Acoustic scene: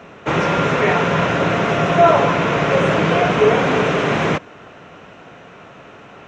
subway